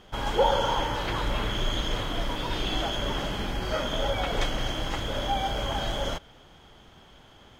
direct sound recording, computer and my DIY Mic, summer night back to my place
ambient, field-recording, movie-sound, nature, night